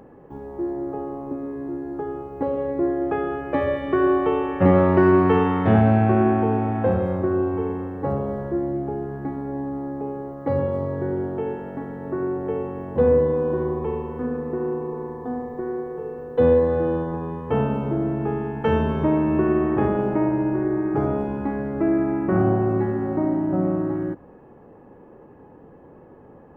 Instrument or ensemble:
solo piano